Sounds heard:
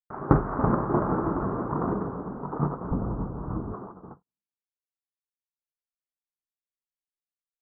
thunder, thunderstorm